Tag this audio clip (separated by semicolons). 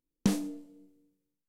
drum; real; room; space; stereo